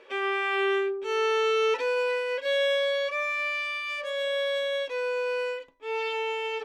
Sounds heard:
bowed string instrument, musical instrument, music